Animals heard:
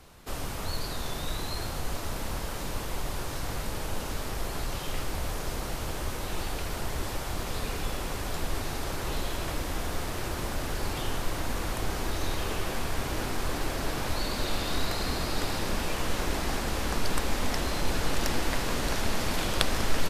Eastern Wood pewee, Pine Warbler, Red-eyed Vireo